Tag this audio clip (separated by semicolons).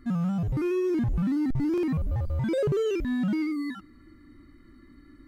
synth; synthesizer; synthetic; digital; sliced; synthesis